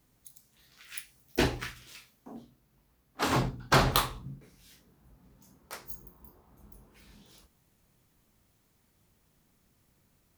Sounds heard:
keychain, window open close